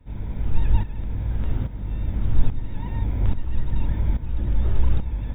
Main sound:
mosquito